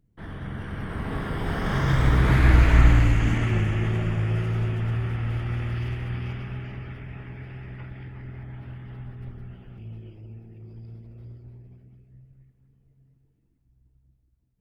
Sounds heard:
truck, motor vehicle (road), vehicle